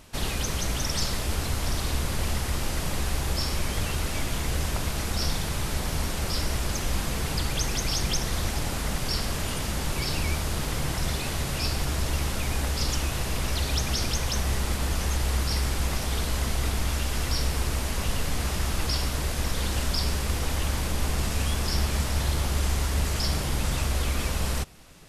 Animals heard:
House Wren, Yellow Warbler